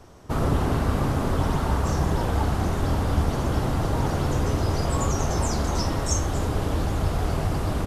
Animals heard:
Rufous-capped Warbler